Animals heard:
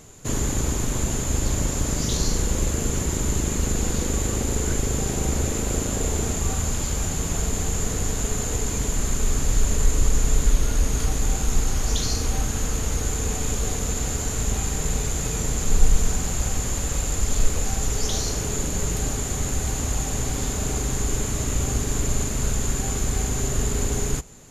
Cabanis's Wren